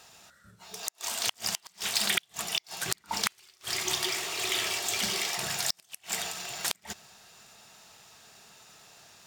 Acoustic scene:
restroom